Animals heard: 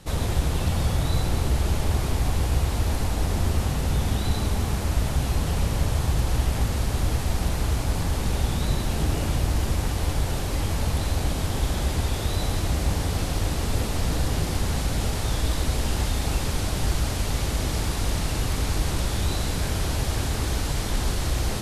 Eastern Wood-Pewee